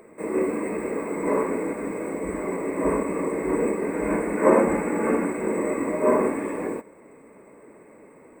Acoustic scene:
elevator